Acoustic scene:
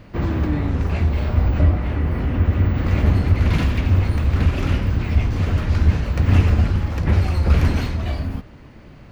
bus